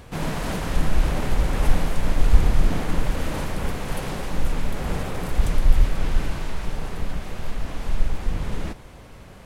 Wind recorded at the end of 2016 in Canary Islands. Strong wind (thanks to the mountain), but it was recorded on the other side of a house and it wasn't that strong in that moment.
There are snorts, sorry (I haven't zeppeling), but there isn't any until 0:54. Hope it's useful for you.
Recorded with a Zoom H4n with its internal stereo mic.
Credit is optional: don't worry about it :) completely free sound.